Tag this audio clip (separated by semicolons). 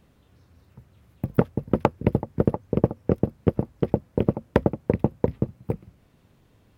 footsteps; steps; walking